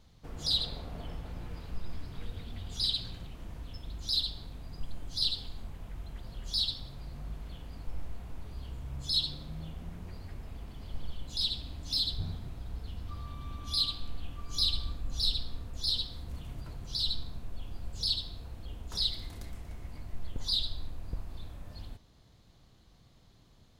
some wind may blow :)